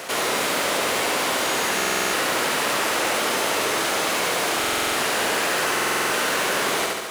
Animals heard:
Golden-crowned Kinglet, Steller's Jay